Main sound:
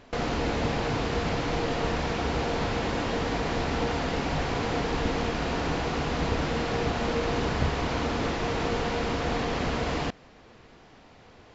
fan